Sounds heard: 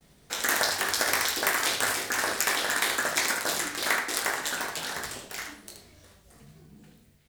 applause, human group actions